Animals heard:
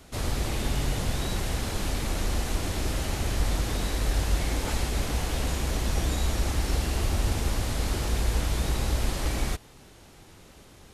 Eastern Wood-Pewee